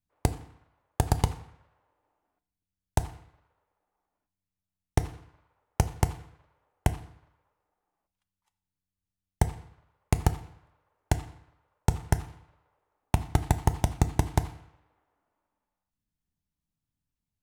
39 rounds fired from a short barrelled AK 47 into a snowy mountainside.
The shortened barrel gives the gun a louder, more powerful report. This doesn't really make the weapon any more effective (in fact, it does the opposite), but it sounds and looks cool.
This sound was recorded using a Tascam DR-40x. The only editing done to the sound is cutting out the silence in between reloading.